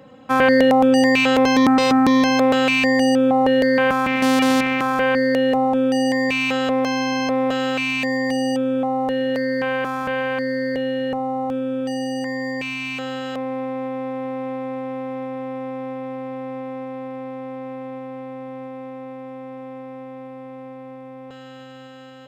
EVOLUTION EVS-1 PATCH 082
Preset sound from the Evolution EVS-1 synthesizer, a peculiar and rather unique instrument which employed both FM and subtractive synthesis. This sample and hold sound is a multisample at different octaves.
evolution, evs-1, patch, preset, random, sample-and-hold, synth, synthesizer